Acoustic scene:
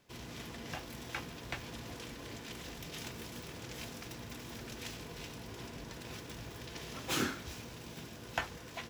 kitchen